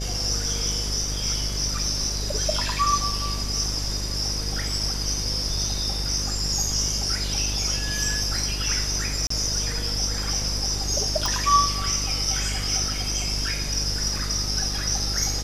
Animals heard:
Black-billed Thrush, Black-throated Antbird, Buff-throated Saltator, Piratic Flycatcher, Russet-backed Oropendola, White-winged Becard